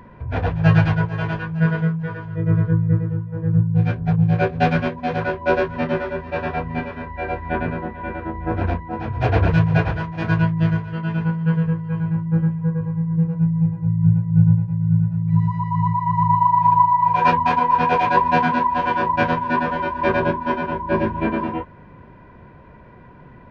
CWD LT Sferi collab
A layer from "Within Alien Ocean Biome" track, recorded by Sferi.
ambience, ambient, atmosphere, cosmos, dark, deep, drone, epic, fx, melancholic, pad, science-fiction, sci-fi, sfx, soundscape, space